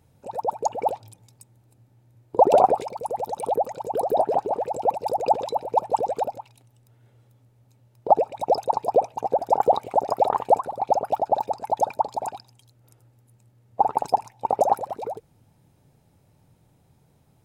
water blups
babbling, gurgle, liquid